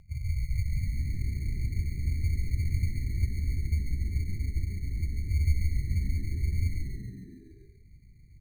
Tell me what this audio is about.
Created by Carmelo Pampillonio for use in the Make Noise Morphagene.
Seismic waves unfurl across the surface of the Earth at massive magnitudes over deep geologic time; their ripples slowly circumnavigating across the breadth of the entire planet multiple times before dimming out. The easiest way to transpose seismic waves into sound and render them audible to human hearing is to play them at a much faster speed via a time-frequency transform. I consider this, along with my work with VLF waves, to be documentary practices, where I leave the sounds completely raw and unedited to preserve the general characteristics of the vibrations as much as possible. The act of rendering these waves sensible requires an adjustment — or attunement — of our intuitions of time and scale to degrees which exceed what is generally considered normal and familiar. Conversions like this help us to slide up and down different spatiotemporal dimensions to consider things from varying viewpoints.